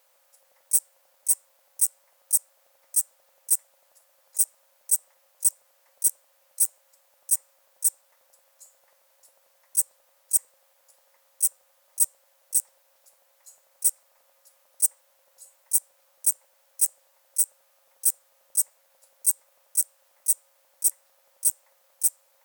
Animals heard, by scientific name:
Eupholidoptera garganica